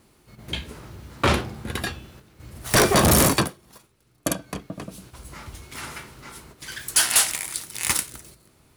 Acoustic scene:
kitchen